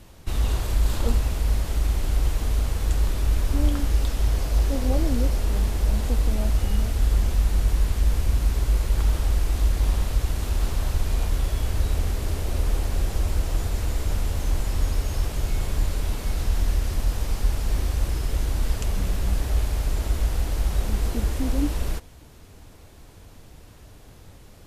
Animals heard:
Black-and-white Warbler, Hermit Thrush